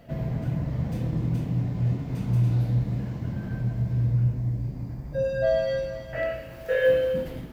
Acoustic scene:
elevator